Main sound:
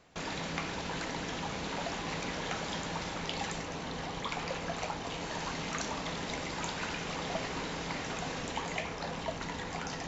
pump